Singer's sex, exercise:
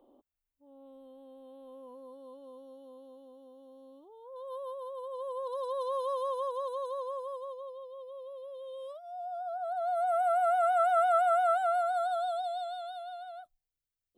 female, long tones